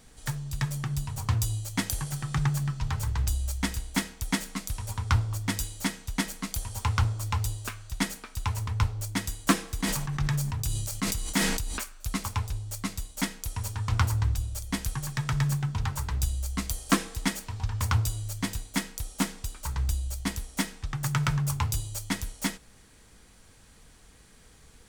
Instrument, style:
drum kit, latin